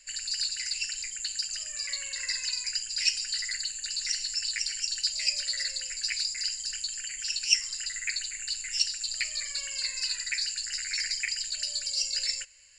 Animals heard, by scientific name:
Dendropsophus minutus, Dendropsophus nanus, Leptodactylus podicipinus, Physalaemus albonotatus, Pithecopus azureus, Scinax fuscovarius